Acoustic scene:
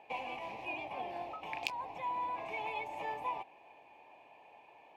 car